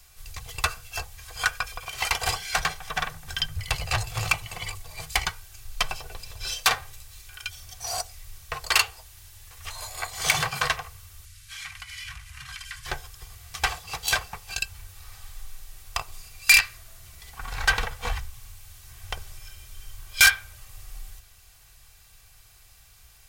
Moving rock holds in bucket